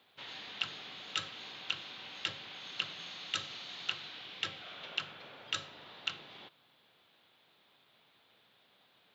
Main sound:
valve